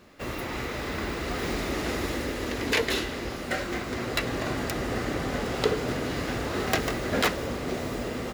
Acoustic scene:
crowded indoor